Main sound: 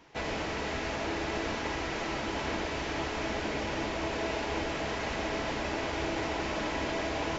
fan